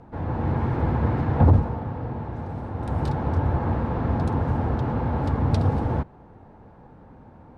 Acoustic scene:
car